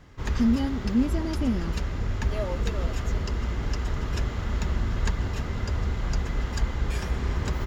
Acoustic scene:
car